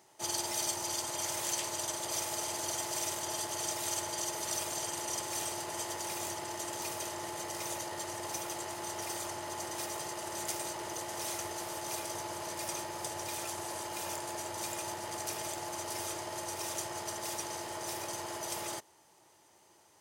Kaitafilmiprojektori, filmiprojektori, kelaus / Film projector, narrow-film, load up, rewind, film rasping, loose end flapping, stop, switch off, a close sound, Bolex SP80
8 mm projektori Bolex SP80. Filmin pujotus, kelaus, projektorin surinaa, filmin rahinaa, pysähdys, filmin pää jää läpsymään, sammutus.
Paikka/Place: Suomi / Finland / Nummela
Aika/Date: 26.10.1999
Field-Recording, Film, Film-projector, Filmi, Filmiprojektori, Finland, Finnish-Broadcasting-Company, Flap, Flapping, Home-movie, Kaitafilmi, Projector, Projektori, Rewind, Soundfx, Suomi, Tehosteet, Yle, Yleisradio